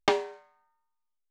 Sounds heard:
snare drum, drum, percussion, musical instrument, music